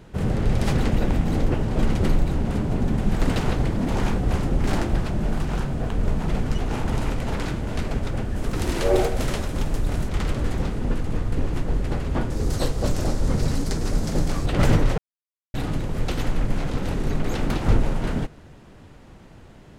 Interior Carriage Slow Moving Steam Train
Recorded inside a creaky old empty train carriage using a Zoom H4.
Recorded from onboard a steam train using a Zoom H4